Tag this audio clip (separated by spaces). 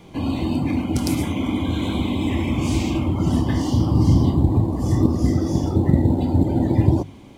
boiling water kitchen kettle